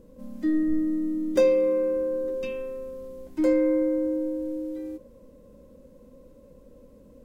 Harp Improvisation Just Take the pieces you need Raw from recording
Harp, Strings, Koto, Plucked, Ethnic, Harfe, Improvisation